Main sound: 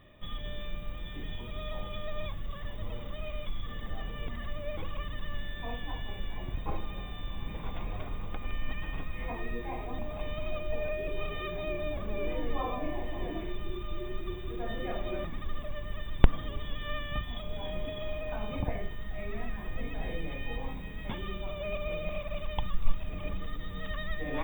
mosquito